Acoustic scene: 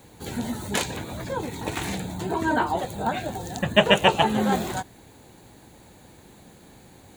residential area